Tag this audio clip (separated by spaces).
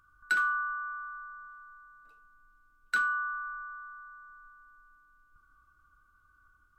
doors bell